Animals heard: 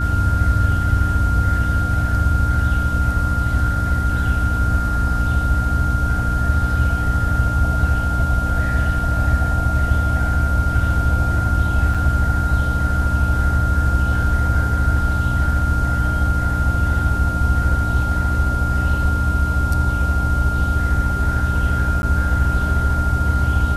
American Crow